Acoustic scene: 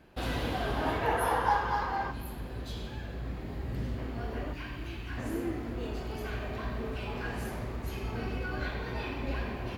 subway station